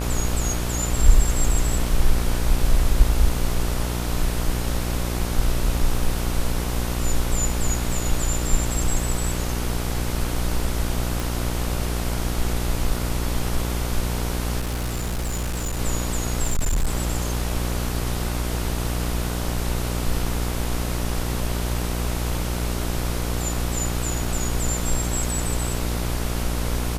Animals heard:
Golden-crowned Kinglet